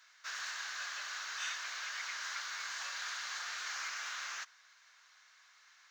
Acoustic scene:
subway